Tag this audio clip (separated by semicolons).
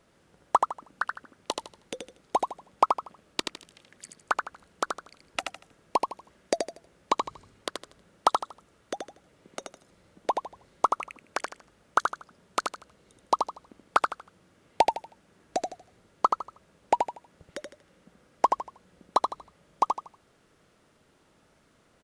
short; button; lips; click; press